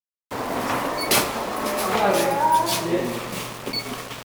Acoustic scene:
elevator